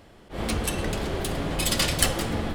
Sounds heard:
coin (dropping), domestic sounds and home sounds